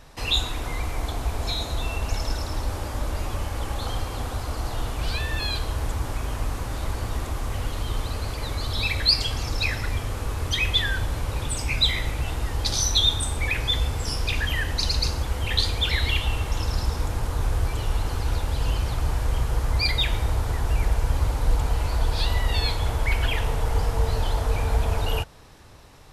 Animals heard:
Common Yellowthroat, Eastern Towhee, Gray Catbird